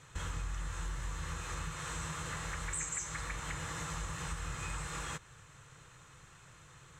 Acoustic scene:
park